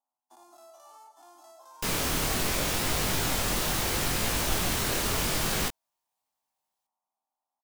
Trance Melody 135 BPM F Major (with effects tail)
This sound was created using a V-Synth GT and processed using third partie effects and processors.
135-BPM, Dance, EDM, Electric, F-Major, Melody, Music, Riff, Sample, Trance